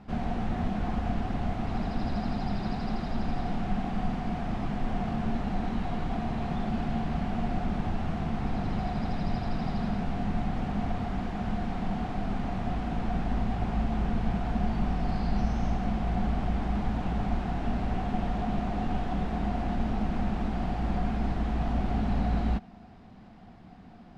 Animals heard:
Black-throated Blue Warbler, Dark-eyed Junco, Winter Wren